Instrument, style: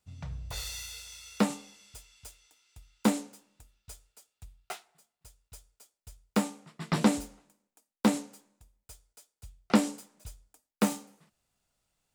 drum kit, blues